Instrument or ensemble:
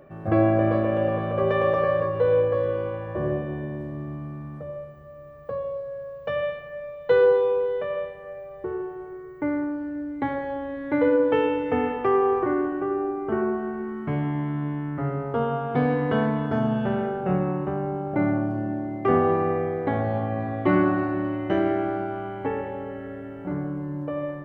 solo piano